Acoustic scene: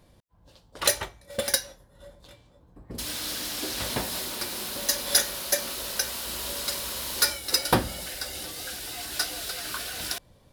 kitchen